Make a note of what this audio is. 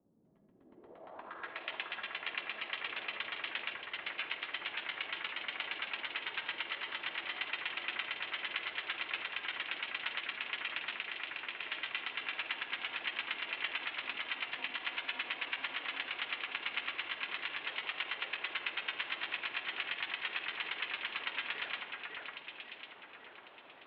warrnambool sprinkler insect
field recording EQed of native cicadas in the and dunes near warnambool in victoria 2014 ambience soundscape